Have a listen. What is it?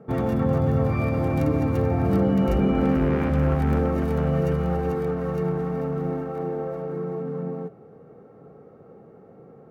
short mystical music made up for a website. enjoy